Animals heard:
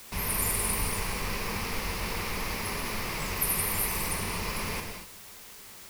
Dusky Flycatcher, Fox Sparrow